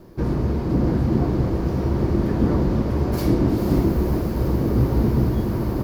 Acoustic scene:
subway